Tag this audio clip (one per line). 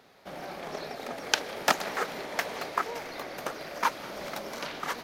skateboarders
street